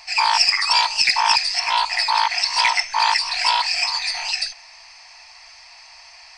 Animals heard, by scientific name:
Boana raniceps, Dendropsophus minutus, Dendropsophus nanus, Phyllomedusa sauvagii, Scinax fuscovarius